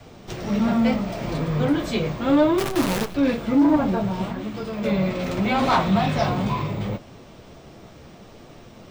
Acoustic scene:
elevator